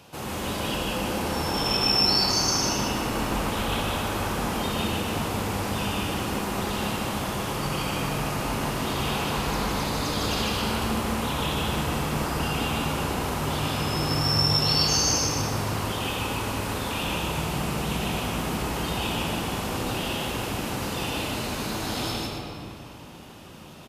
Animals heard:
Black-throated Green Warbler, Ovenbird, Red-eyed Vireo